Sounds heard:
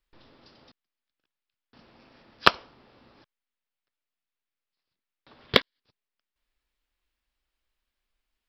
telephone, alarm